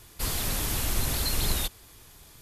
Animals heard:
Eurasian Skylark, Hawaii Amakihi